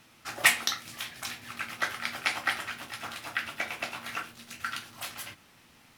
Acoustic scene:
restroom